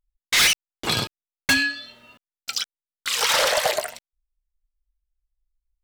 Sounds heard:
liquid